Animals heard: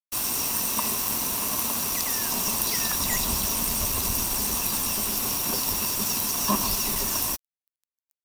African Emerald Cuckoo